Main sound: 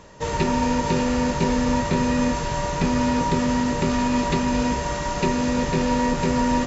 slide rail